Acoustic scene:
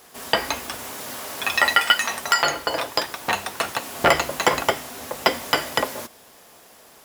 kitchen